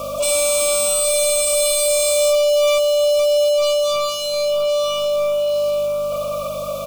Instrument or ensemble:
psaltery